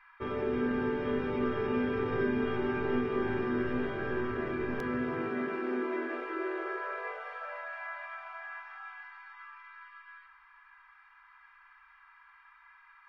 Ambient Wave 4 (Stretched)
echo, loop, ambient, stretch, piano, extreme, ambience, pauls